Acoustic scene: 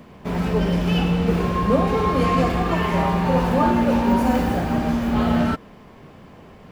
cafe